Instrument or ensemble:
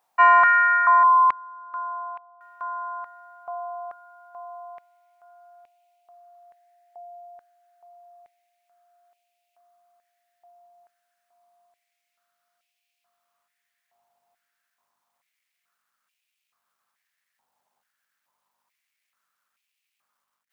tubular bells